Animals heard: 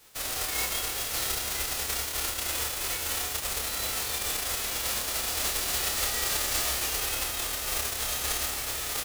Gray Catbird, Ovenbird